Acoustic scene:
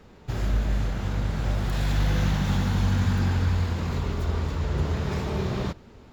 street